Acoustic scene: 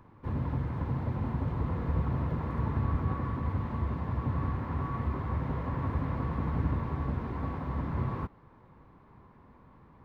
car